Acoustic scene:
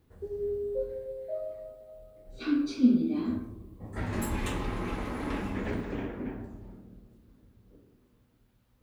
elevator